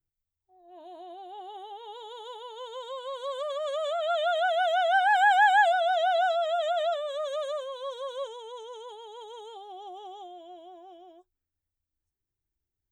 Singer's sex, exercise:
female, scales